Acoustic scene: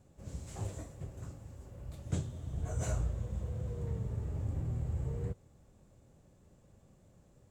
bus